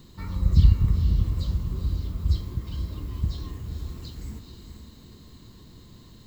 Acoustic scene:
park